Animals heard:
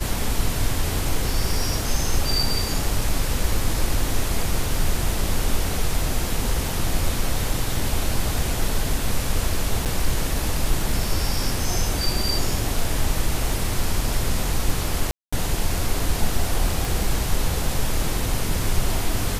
Black-throated Green Warbler